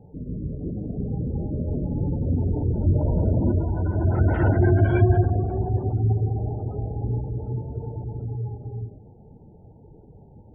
whoosh motron very low
SFX for a sci-fi whoosh.
sfx, whoosh, sci-fi